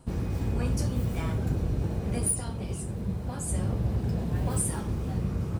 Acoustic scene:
subway